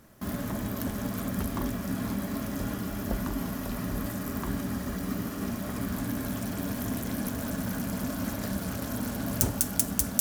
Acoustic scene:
kitchen